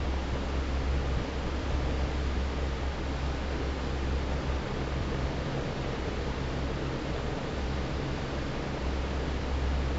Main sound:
fan